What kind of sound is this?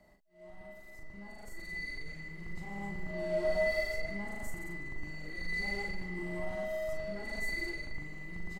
What is she saying - I know she means it she is so insistent but I have distorted her voice too much. Part of my Hazardous Material pack.